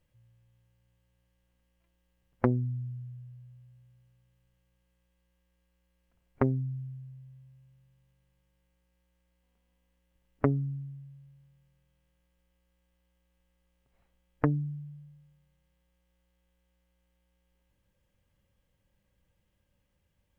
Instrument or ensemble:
electric guitar